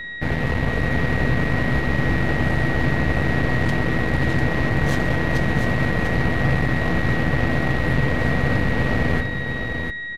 Commercial Aircraft In-Flight Instructions 2
Commercial aircraft flying from Tulsa to Phoenix. Having just reached 10,000 ft, the flight attendant announces in-flight instructions.
cabin, aircraft, flight